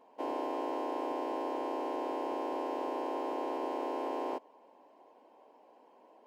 IMG 4348 1kl
the sample is created out of an image from a place in vienna
image, processed, synthesized, Thalamus-Lab